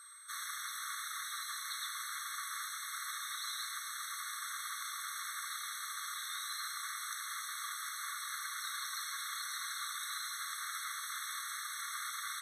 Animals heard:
Tufted Titmouse